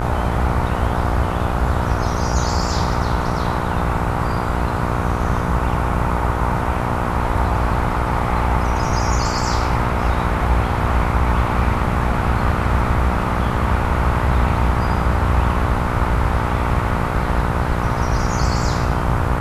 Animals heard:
Chestnut-sided Warbler, Ovenbird, Red-eyed Vireo